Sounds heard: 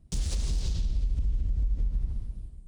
boom, explosion